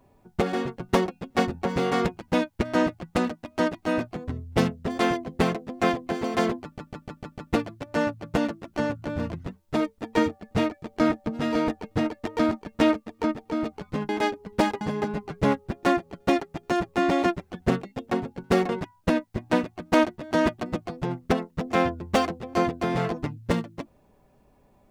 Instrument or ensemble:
acoustic guitar